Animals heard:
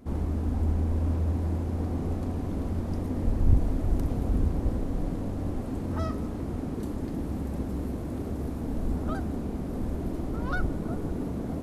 Canada Goose